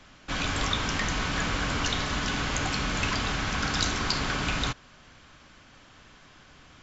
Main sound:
pump